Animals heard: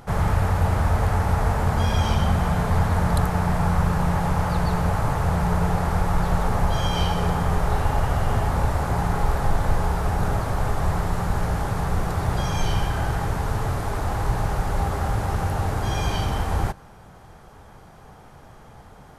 Blue Jay